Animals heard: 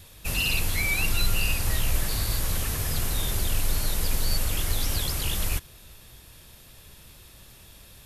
Eurasian Skylark, Red-billed Leiothrix